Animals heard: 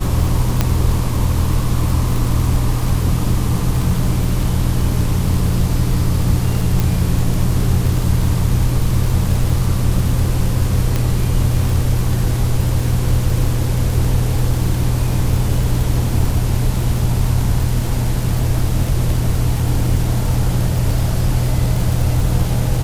Hermit Thrush, Yellow-rumped Warbler